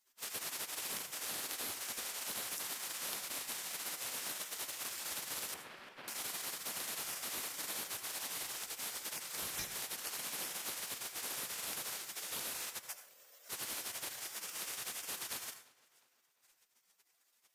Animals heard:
Eurasian Skylark, Hawaii Amakihi